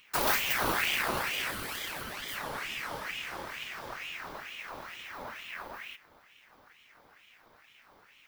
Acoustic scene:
residential area